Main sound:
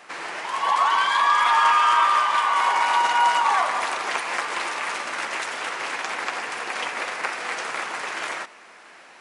clapping